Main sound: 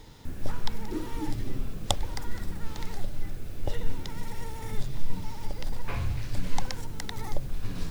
mosquito